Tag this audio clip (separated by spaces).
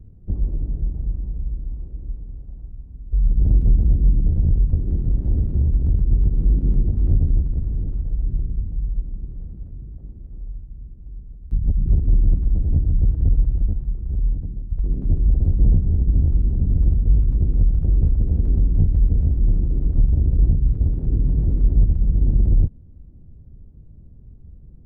field-recording lightning nature rolling-thunder thunder thunder-storm thunderstorm weather